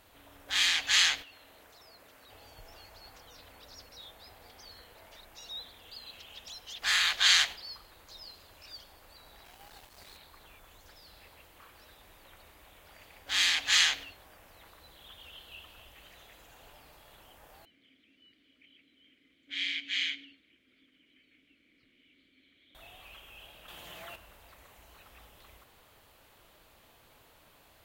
Närhi raakkuu, kevät / A jay croaking in the forest, other birds in the bg
Närhi ääntelee, metsä. Taustalla muita lintuja.
Paikka/Place: Suomi / Finland / Raasepori, Snappertuna
Aika/Date: 17.04.1999
Bird, Field-Recording, Finland, Finnish-Broadcasting-Company, Forest, Linnut, Lintu, Luonto, Nature, Soundfx, Spring, Tehosteet, Yle